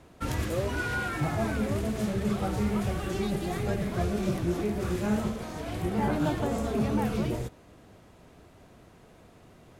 meiggs - 03 pleno paseo meiggs
commerce, paseo, meiggs, trade, santiago, chile, street, retail